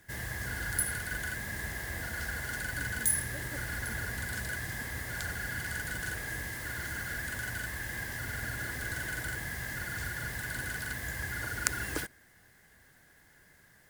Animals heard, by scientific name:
Oecanthus rileyi